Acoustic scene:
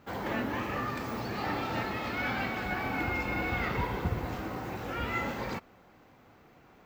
park